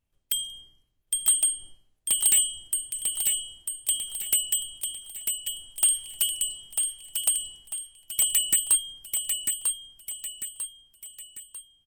small bell
bell, small, windchimes